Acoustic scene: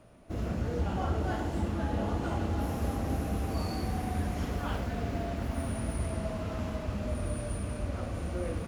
subway station